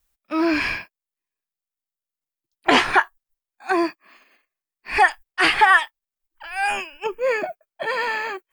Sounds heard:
human voice